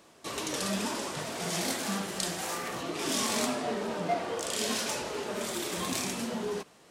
Asda checkouts
Around the checkouts at my local Asda supermarket. The sound of people talking, items being scanned, bags being packed, security alarms, self-serve checkouts, several announcements and more.